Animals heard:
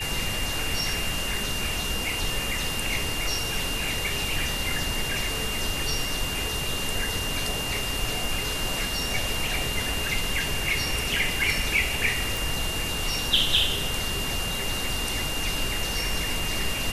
Yellow-whiskered Greenbul